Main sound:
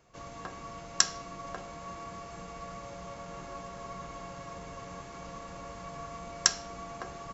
valve